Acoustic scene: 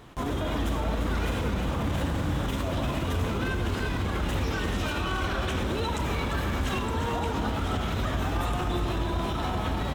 park